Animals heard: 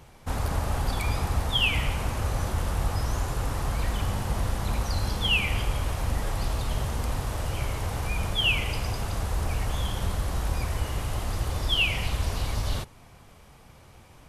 Gray Catbird, Ovenbird, Veery